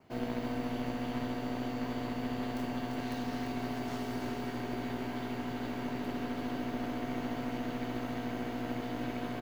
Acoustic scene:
kitchen